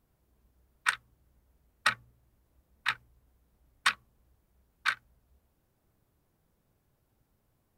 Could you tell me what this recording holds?
Wall Clock hands sound
Sangtai 6168 clock motor/hands from a wall clock
Cleaned with Rx7 + WNS plugin
clock, hands, manecillas, mecanismo, mechanism, reloj, reloj-de-pared, tick-tock, tictac, wall-clock